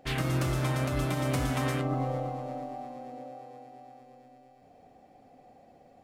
When you repeat the sound again and again it will be a good ( but not fantastic :D ) sound for a start (Example :a racestart ,a Countdown ). :D
GetReady, Song, Music, Sound, Selfmade